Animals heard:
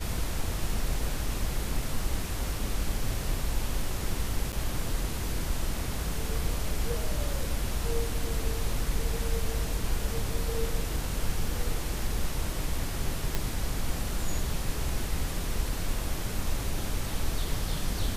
Golden-crowned Kinglet, Mourning Dove, Ovenbird